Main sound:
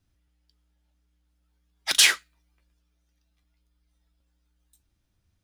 sneeze